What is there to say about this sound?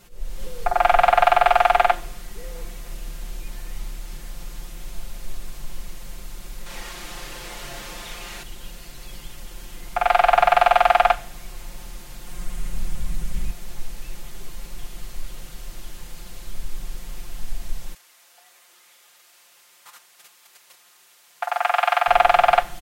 FX WOODPECKER
This is a woodpecker pecking at a tree recorded in the south of France (Le lot). Enjoy it!
pecking, bird, nature, woodpecker, forrest, ambience, field-recording